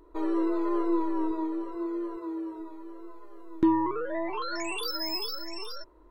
Sick Synthetic Shooting Stars
A trippy FM bell / shooting star effect
effect, fall, FX, glissando, glitter, pitch, rise, shimmer, space, starfall, stars, synth, trippy